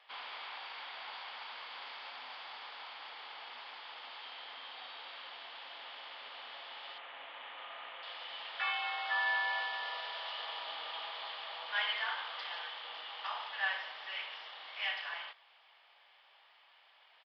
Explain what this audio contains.
Railway platform Frankfurt station pt1
Thats what a call a pretty good railwaystation athmos! Frankfurt mainstation, waiting on a platform. Love it! Primo EM172 mics into Sony PCM-D50.
field-recording, frankfurt, railway, station